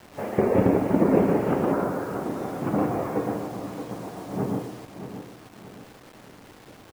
Noise of thunder. The storm is coming.
field-recording, lightning, storm, thunder, thunder-storm, thunderstorm